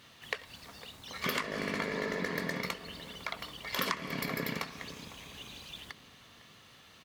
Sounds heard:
engine